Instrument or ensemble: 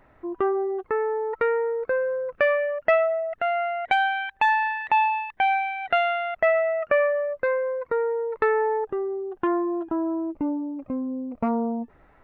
electric guitar